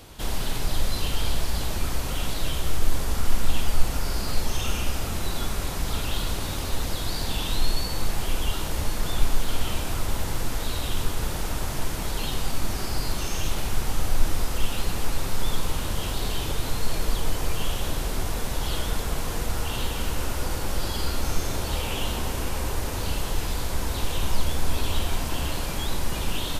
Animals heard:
Black-throated Blue Warbler, Eastern Wood pewee, Ovenbird, Red-eyed Vireo